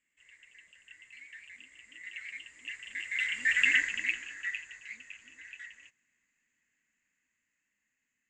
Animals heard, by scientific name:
Boana bischoffi, Leptodactylus latrans, Sphaenorhynchus surdus